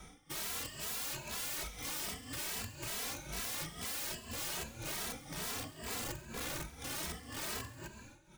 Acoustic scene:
street